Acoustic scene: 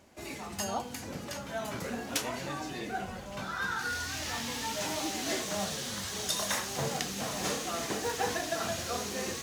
restaurant